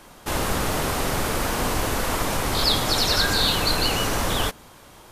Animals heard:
Fox Sparrow, Mountain Chickadee, Mountain Quail, Western Tanager